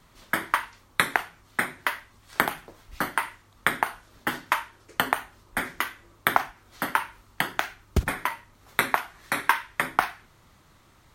Ping pong rally